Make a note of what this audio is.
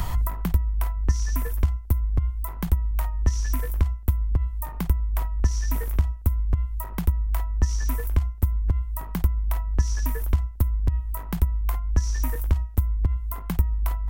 An extremely peculiar beat I made in Hydrogen drumstation. Detuned and randomly-pitched claves and cowbells behind a minimalistic beat. A surreal beat.